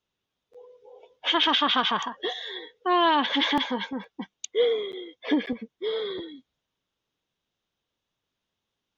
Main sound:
laughter